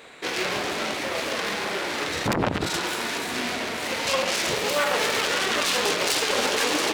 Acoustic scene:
subway station